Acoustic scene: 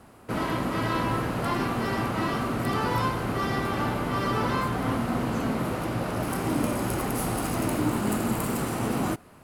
subway station